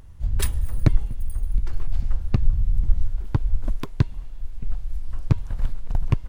basket ball on the tartan and the sound board, open space